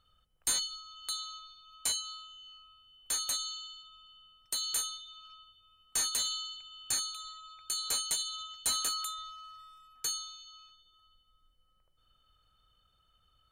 Hand Clock
Ringing of a clock
Clock, Ring, Ringing-clock